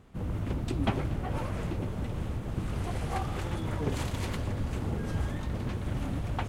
Preparing to leave train f
The sounds inside a train compartment - people moving and speaking, preparing to leave the train, the creaking of the train, a deep hum or rumble from the movement, and the engine. Recorded on the Doncaster to London Kings Cross 07.55 train.